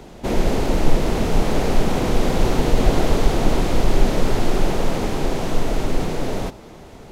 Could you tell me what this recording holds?
Jouburiki Beach,Ternate, Indonesia
Waves crash on the black-sand and jungle-encrusted volcanic cliffs of Jouburiki beach, Pulau Ternate, Spice Islands, Indonesia
tropical, water, black, meditate, breaking-waves, shore, Maluku, beach, Asia, coast, seaside, Ternate, wave, Spice, roar, Pulau, ocean, field-recording, surf, Indonesia, sand, sea, peaceful, waves, island, volcanic, splash, seashore, secluded